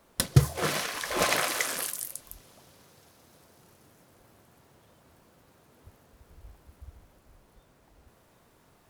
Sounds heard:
water, splash and splatter, liquid